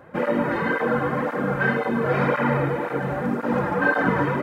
new years eve churchbells+fireworks at midnight+people+atmospheric sounds outdoors 001
new years eve outdoors at midnight: church bells, fireworks, people
ambiance, ambience, ambient, atmo, atmos, atmosphere, background, background-sound, bells, church, field-recording, fireworks, midnight, new-years-eve, outdoor, outdoors, people, ringing, soundscape